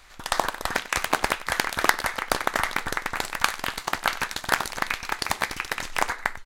Simply recorded myself from different directions and distance to emulate a small group